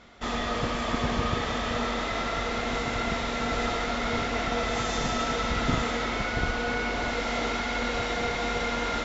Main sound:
fan